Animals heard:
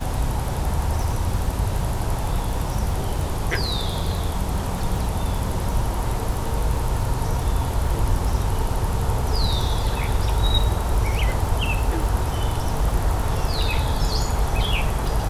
Gray Catbird, Red-winged Blackbird